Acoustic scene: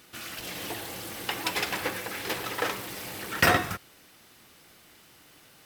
kitchen